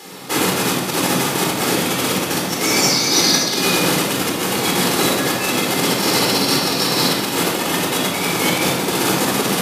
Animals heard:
Chestnut-sided Warbler, Pine Warbler, Tufted Titmouse, Wood Thrush